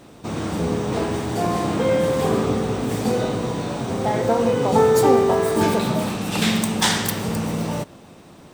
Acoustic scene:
cafe